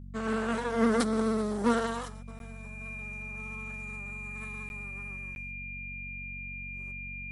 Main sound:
insect buzz